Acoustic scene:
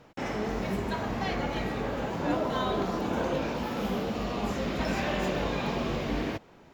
crowded indoor